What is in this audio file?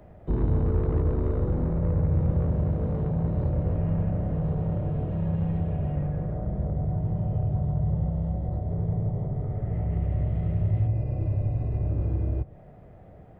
Ambient Space Noise 1 (30bpm 6m 24s)
Loopable, ambient noise, 6 mins 24 seconds long. Recorded at 30bpm in Ableton Live 10.
industrial, space, ambient